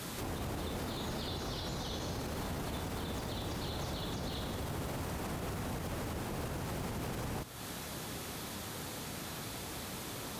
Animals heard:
Black-throated Blue Warbler, Brown Creeper, Ovenbird